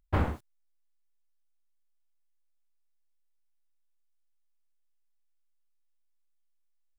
Sci Fi Gun Fires 1
Unlike my second sci-fi gun firing, this one requires no recharge time. This one shoots immediately. You may be interested to know that I actually created this using a free timpani sample I'd found. I'd spread it across multiple keys and pitches and was working on just a quick rise-and-rumble when I discovered that multiple played together created not a huge, loud drum beat, but this. Interesting, eh?
fi, laser, sci